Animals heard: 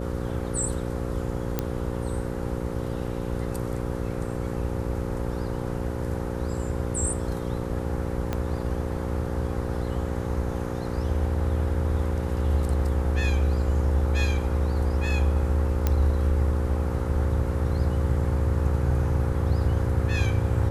Blue Jay, White-throated Sparrow